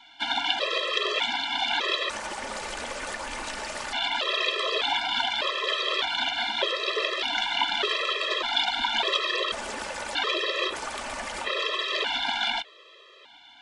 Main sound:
stream or river